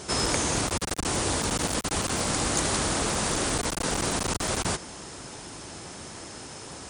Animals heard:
Black-throated Green Warbler